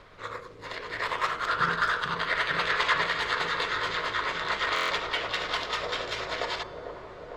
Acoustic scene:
restroom